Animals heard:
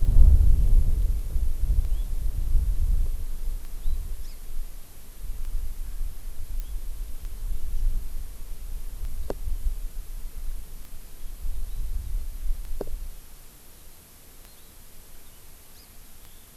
Eurasian Skylark, Hawaii Amakihi